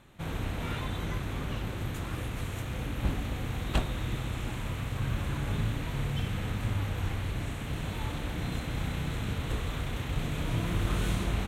LS 33923 PH ManilaTraffic
Heavy traffic in Manila, Philippines (Binaural).
This binaural audio file has been recorded from the side of a big road in Manila.
You can hear heavy traffic with buses, trucks, cars, motorcycles, jeepneys, etc… You can also hear some people talking.
Recorded in March 2018, with an Olympus LS-3 and a Roland CS-10em binaural microphones/earphones.
Fade in/out and high pass filter 80Hz -6dB/oct applied in Audacity.